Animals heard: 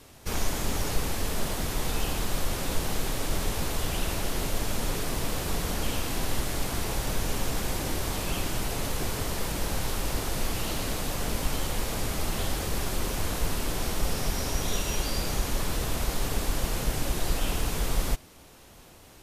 Black-throated Green Warbler, Northern Parula, Red-eyed Vireo